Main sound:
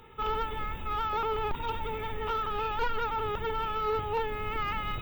mosquito